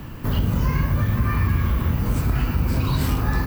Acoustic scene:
residential area